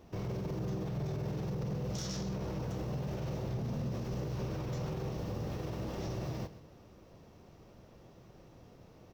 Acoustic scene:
elevator